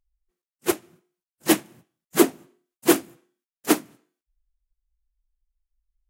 A couple of bamboo swings recorded with AT2020 through an Audient iD4 interface.